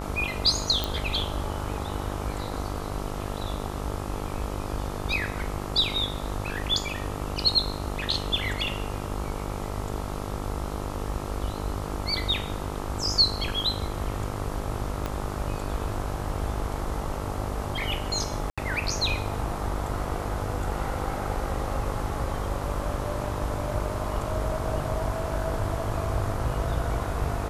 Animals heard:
Gray Catbird, Red-eyed Vireo